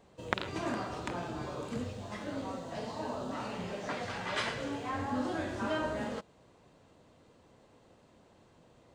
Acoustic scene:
cafe